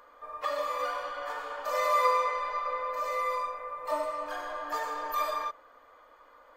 violin muckabout
Recorded myself mucking about on the violin and got this little riff. Put some reverb on it but that's about all. The Riff Begins with a db duo note.